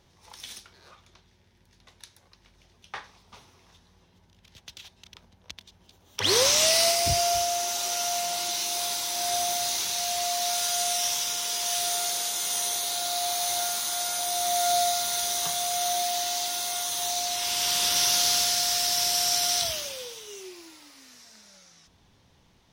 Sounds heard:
footsteps, vacuum cleaner